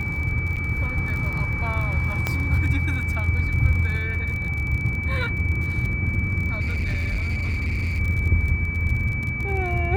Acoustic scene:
car